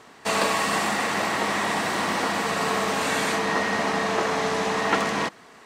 A field recording at a demolition site on the NE corner of Pacific & Bloor in Toronto's High Park neighbourhood. The Daniels Corporation is erecting a controversial 14-storey condo building on the site. The recording captures the crunches of the demolition equipment tearing out the roof joists of one of the old buildings.
Roland R05 sound recorder with Sennheiser MKE 400 stereo microphone.
toronto, High-Park, canada, demolition, daniels-group, field-recording